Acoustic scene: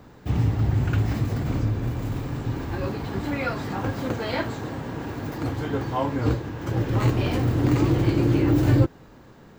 bus